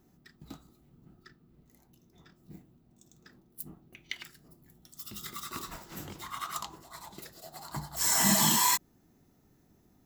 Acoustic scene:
restroom